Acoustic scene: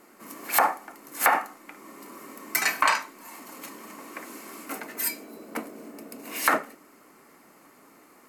kitchen